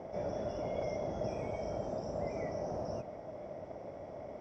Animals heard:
Amazonian Grosbeak, Black-faced Antthrush, Buff-breasted Wren, Hauxwell's Thrush, unidentified bird